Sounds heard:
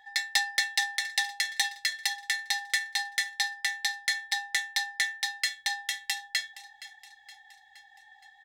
bell